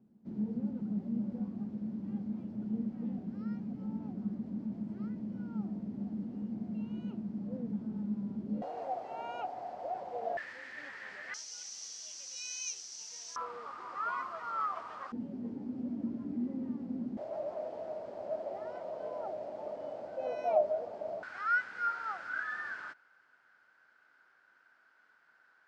130717 Krka SwimmingHole R 4824
Surround recording of the waterfalls in Krka/Croatia. Close-range recording of a swimming hole at the bottom of the falls, teeming with bathers from all sorts of (mostly slavic) countries. It is high summer, crickets are chirping audibly. A small brook flowing to the falls from right to left can be heard directly in front.
Recorded with a Zoom H2.
This file contains the rear channels, recorded with a dispersion of 120°
close, water